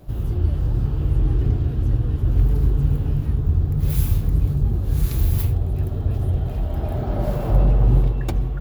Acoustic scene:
car